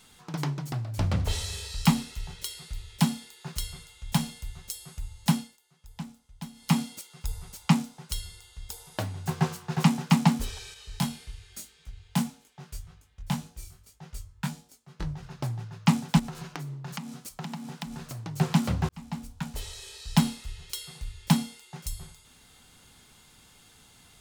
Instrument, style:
drum kit, rock